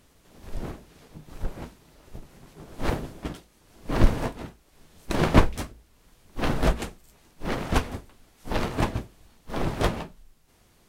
Fluffing A Blanket
Here you go, some free stuff to spice up your vids.
I did a couple of fluffs tbh
MIC: Samsung C01U pro.
pillow, blanket, fluffing, fabric, shake, bed, fluff